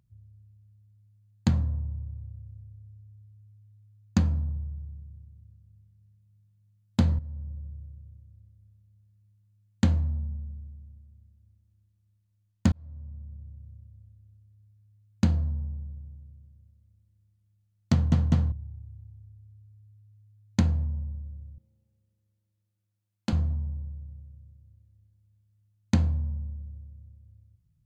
Ganon Low Tom Drum
Low tom drum hit with ringing EQ'd out
drums, tom, percussion, hit, drum